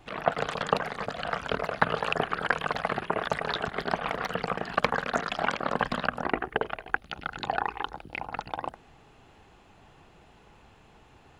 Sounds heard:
sink (filling or washing), domestic sounds and home sounds